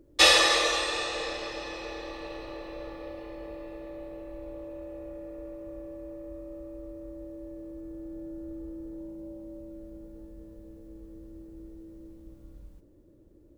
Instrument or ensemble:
clash cymbals